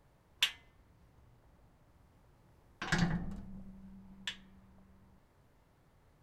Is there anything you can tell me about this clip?
A metal gate latch opening then the gate closing afterwards.